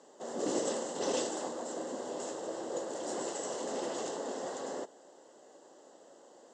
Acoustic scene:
bus